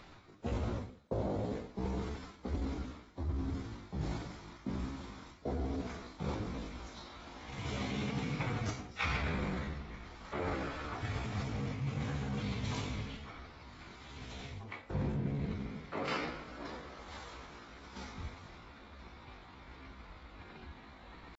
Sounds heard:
footsteps, wardrobe drawer open close